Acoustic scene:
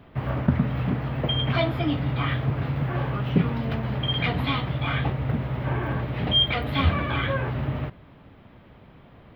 bus